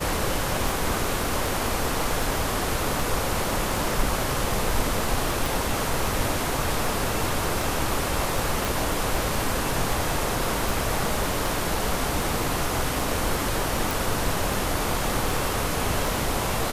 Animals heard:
Mountain Chickadee, Red-breasted Nuthatch